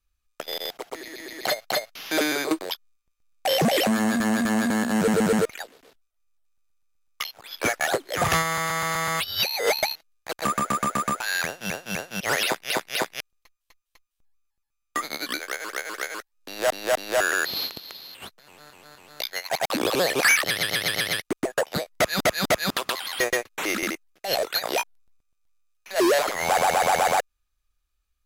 Speak Live Cut
My circuit bent speak and spell run through the live cut plug-in. Tons of possibilities here to cut it up for one shots are use bigger pieces for loops.
noise, speak, spell, circuit-bent, speak-n-spell, glitch